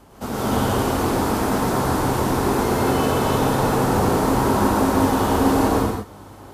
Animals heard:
Hermit Thrush, Red-eyed Vireo